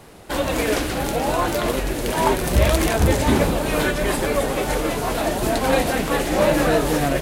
amb market-lively-belgrade
Lively market ambiance in Belgrad, people talking, crowd, field-recording 2010, recorded with Zoom H4n